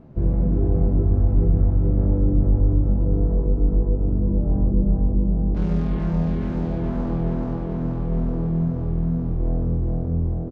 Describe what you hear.
Invalid Argument
Perfect background music for urbex, sci-fi, or horror films.
creepy, analog, synth, dark, atmospheric